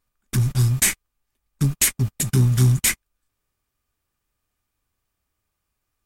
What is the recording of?
Beatbox 01 Loop 017a DaBoom@120bpm
Beatboxing recorded with a cheap webmic in Ableton Live and edited with Audacity.
The webmic was so noisy and was picking up he sounds from the laptop fan that I decided to use a noise gate.
This is a cheesy beat at 120bpm with a big boom kick.
This variation is intended as a fill / transition. It has a stutter on the kick.
120-bpm, bass, bassdrum, beatbox, boom, boomy, Dare-19, glitch, kick, loop, noise-gate, repeat, rhythm, stutter